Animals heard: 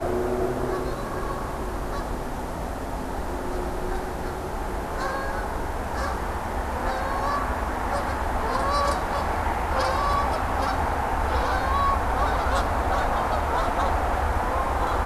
Canada Goose